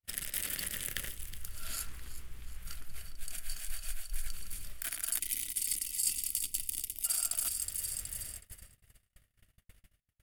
Miked at 3-4" distance.
Seeds poured into metal and glass receptacles.